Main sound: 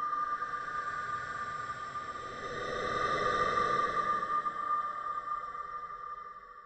laughter